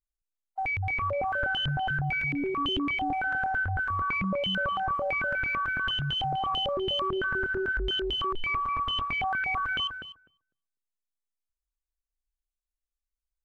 heavenly computer
Echoey bleeps and bloops - sounds like an old computer. "Heavenly" as the delay effect I put on it makes it sound sort of "dreamy" in a way.
bleep, computer, faked, old-technology